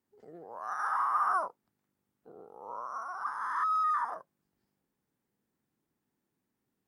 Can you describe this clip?
I dont'n know what it can be, maybe monster of little dino?
cheep, female, dino, screech, dinosaur, basilisk, monster, squawk, croak